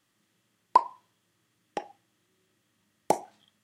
3 Popping Pops
Three simple pops for bubbles, balloons, etc.
balloon, bubble, game, game-sound, gentle, mouth, pop, popping, soft, sound, video, video-game, vocal